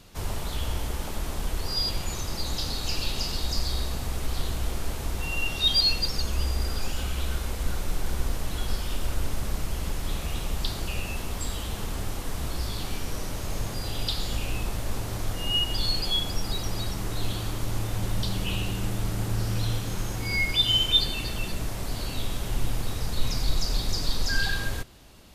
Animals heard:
Black-throated Green Warbler, Blue Jay, Hermit Thrush, Ovenbird, Red-eyed Vireo, Scarlet Tanager